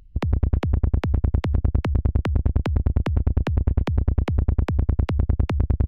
Kick + Bass = 148 bpm ( C )
bass, kick, psy, psytrance